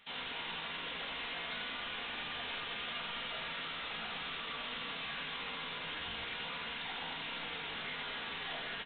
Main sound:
pump